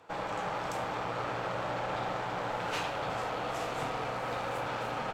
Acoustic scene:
elevator